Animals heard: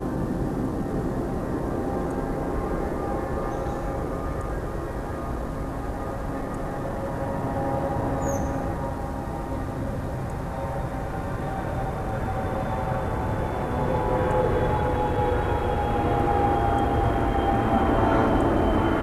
American Robin